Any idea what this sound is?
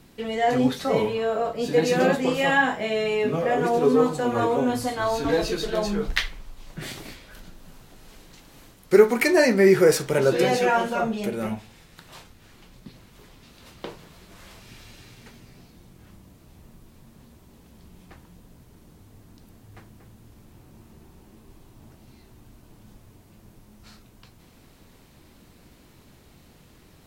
Ambiente Ciudad Día 1
Ambiente en interior de la zona centro norte de la ciudad de Quito-Ecuador al medio día. This sound
it´s mine. Was recorded with my Nh4 in the film "La Huesuda" in Quito-Ecuador. It´s Totally and definitly free.